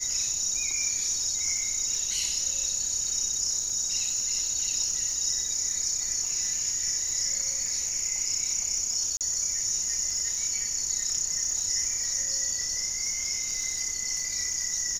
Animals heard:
Goeldi's Antbird, Gray-fronted Dove, Hauxwell's Thrush, Plumbeous Antbird, Rufous-fronted Antthrush